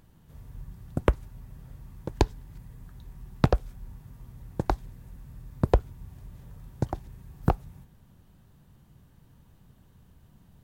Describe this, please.
walking footsteps flat shoes tile floor 6
A woman walking on tile floor in flat shoes (flats). Made with my hands inside shoes in my basement.